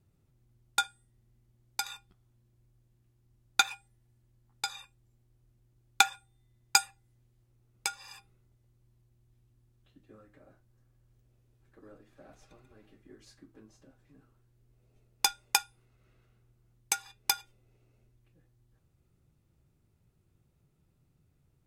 Fork on Plate
Fork or silverware scraping against a metal plate.
kitchen, hit, scrape, Fork, plate, silverware, cutlery, knife, dishes, spoon, glass, metal